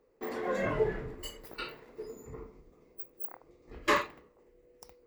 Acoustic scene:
elevator